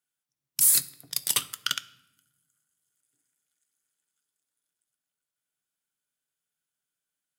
Coca Cola Soda Can Opening
Took a break during a VA recording session. Had a can of coke. Thought "why not".
Coca, Soda, Can, fizz, Opening